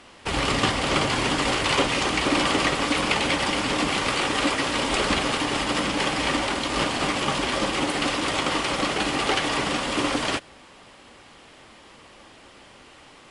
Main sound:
thunder